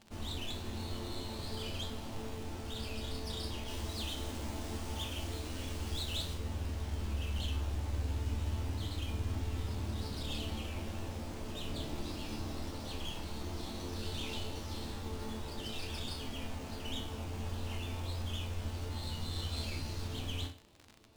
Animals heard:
Black-throated Blue Warbler, Mourning Warbler, Ovenbird, Red-eyed Vireo